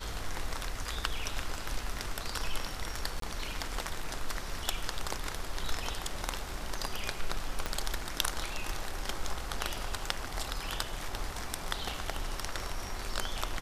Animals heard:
Black-throated Green Warbler, Red-eyed Vireo